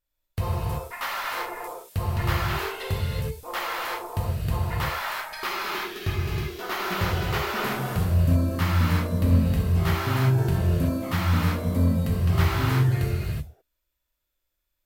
goofy chip tune, some mario paint sounds
beat, cheesy, chill, chip, chiptune, happy, loop, midi, silly, vgm, video-game